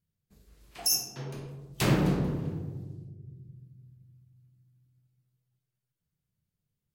Closing metal door.
close-door, close-metal-door, closing-door, metal-door